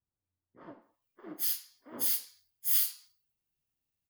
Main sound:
sniff